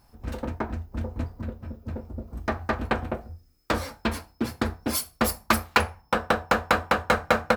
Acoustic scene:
kitchen